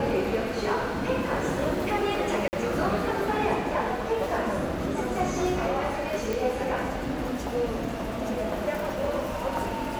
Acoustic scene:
subway station